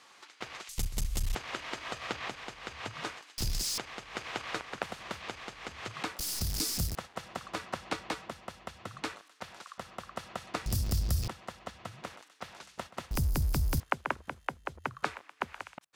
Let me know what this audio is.
Cloudlab-200t-V1.2 for Reaktor-6 is a software emulation of the Buchla-200-and-200e-modular-system.
2, 6, Emulation, Instruments, V1